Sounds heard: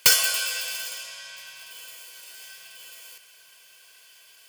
hi-hat, cymbal, percussion, musical instrument, music